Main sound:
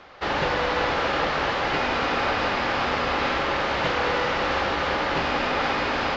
slide rail